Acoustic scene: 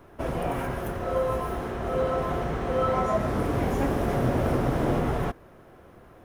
subway